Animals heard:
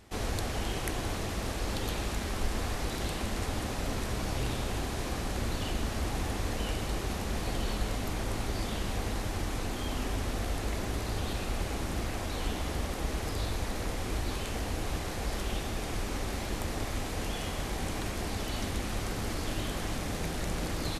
Red-eyed Vireo